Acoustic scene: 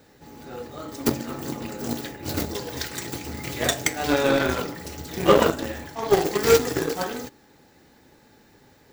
kitchen